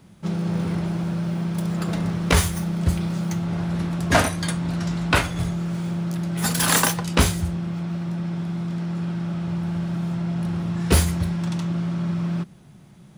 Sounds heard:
microwave, wardrobe drawer open close